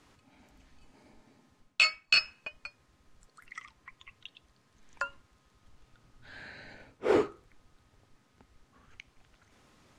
man is pouring and drinking 3 vodka shots